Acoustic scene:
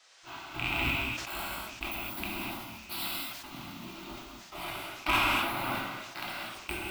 elevator